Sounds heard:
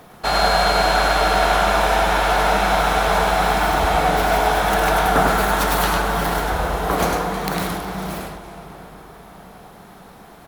bell ringing, coffee machine, footsteps, vacuum cleaner